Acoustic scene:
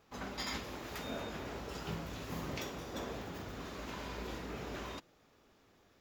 restaurant